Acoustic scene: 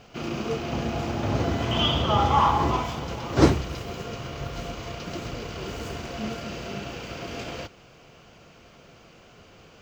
subway